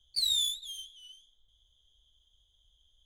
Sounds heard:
fireworks, explosion